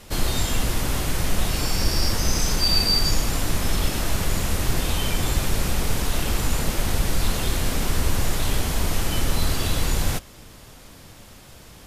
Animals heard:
Black-throated Green Warbler, Golden-crowned Kinglet, Hermit Thrush, Red-eyed Vireo